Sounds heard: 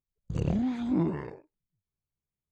human voice